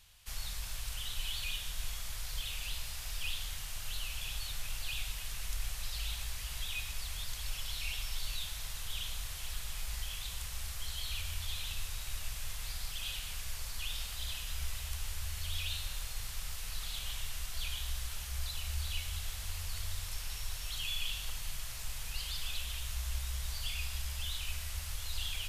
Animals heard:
Black-throated Green Warbler, Red-eyed Vireo